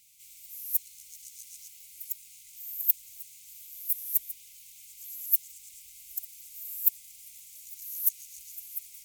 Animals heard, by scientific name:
Poecilimon affinis